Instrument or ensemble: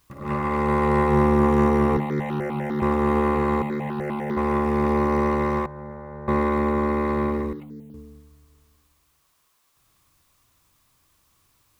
cello